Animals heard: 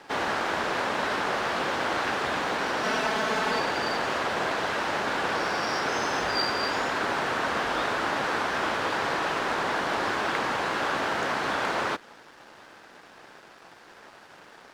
Black-throated Green Warbler